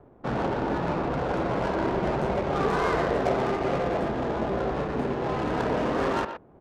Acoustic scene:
cafe